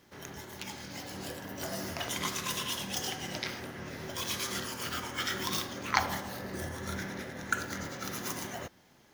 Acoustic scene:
restroom